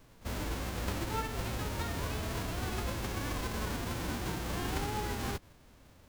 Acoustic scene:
restaurant